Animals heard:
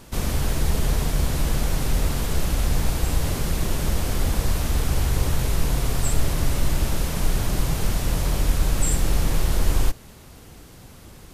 White-throated Sparrow